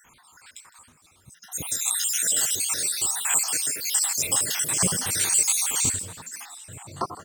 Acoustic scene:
restroom